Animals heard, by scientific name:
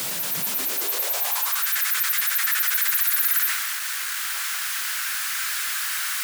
Platystolus martinezii